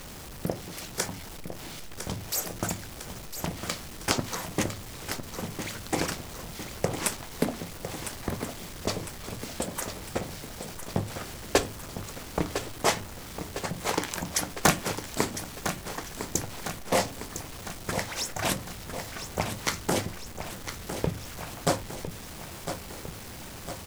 concrete 12b squeakysportshoes shuffle
Shuffling on concrete: squeaky sport shoes shoes. Recorded with a ZOOM H2 in a basement of a house, normalized with Audacity.
footstep, step, steps, footsteps